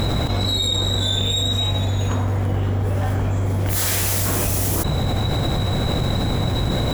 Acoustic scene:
subway station